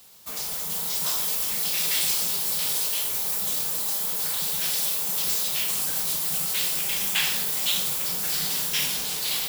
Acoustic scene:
restroom